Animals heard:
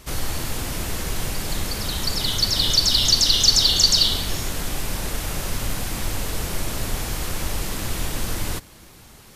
Black-throated Green Warbler, Ovenbird